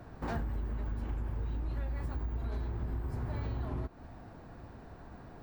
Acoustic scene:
bus